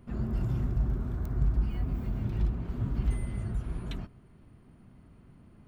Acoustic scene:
car